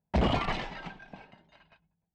Can be used for something destroying a room, a wall, a roof...
Made for a short film: